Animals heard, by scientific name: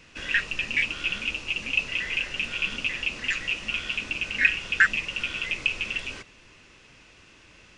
Boana bischoffi, Leptodactylus latrans, Scinax perereca, Sphaenorhynchus surdus